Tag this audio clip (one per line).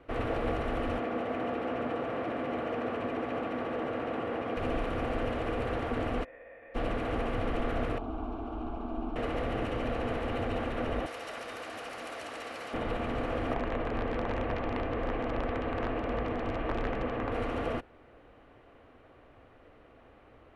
computer
cooler
factory
industrial
machine
machinery
mechanical
noise